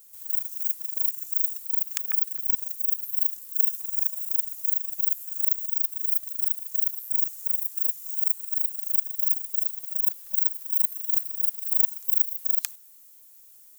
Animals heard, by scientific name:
Platycleis albopunctata